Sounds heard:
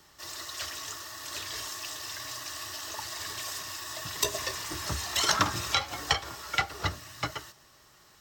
cutlery dishes, running water